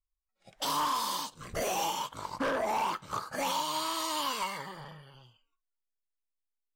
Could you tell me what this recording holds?
Zombie Burst
Creature, Growl, Horror, Monster, Roar, Scary, Scream, Zombie